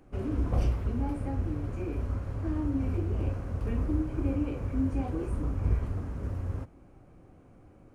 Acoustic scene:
subway